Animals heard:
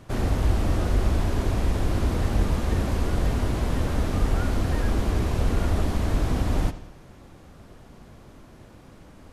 Canada Goose